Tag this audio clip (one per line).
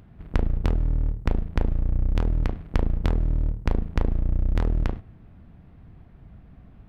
android
automation
conveyor
droid
interface
machine
Marche
music
opz
robot
robotic
transporter